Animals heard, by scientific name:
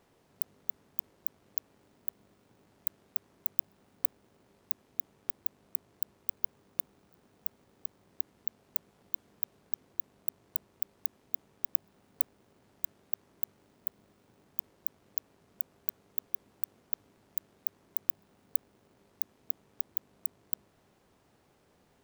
Cyrtaspis scutata